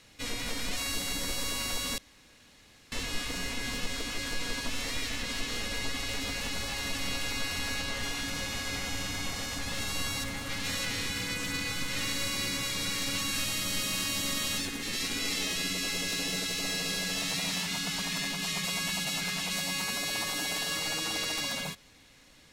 Zurla drone wall of sound
A wall of sound, quite noisy drone - almost an electro-acoustical composition but I consider it merely a raw source material for further composition and modulation. It is constructed of Macedonian and Greek zurna samples, synth noises and audio manipulations.
ambiental, audio-design, drone, electro-acoustic, experimental, noise, synth, wall-of-sound, zurla, zurna